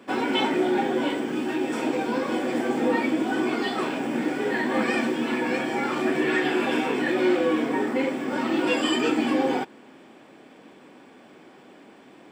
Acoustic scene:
park